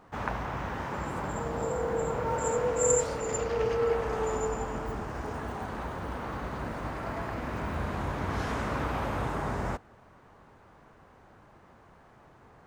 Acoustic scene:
street